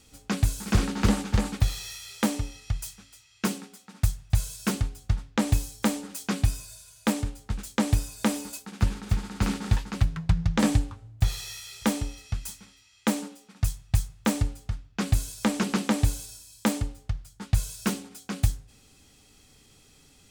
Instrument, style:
drum kit, funk